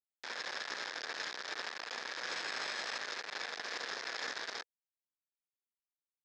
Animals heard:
Amazonian Motmot, Hauxwell's Thrush, Speckled Chachalaca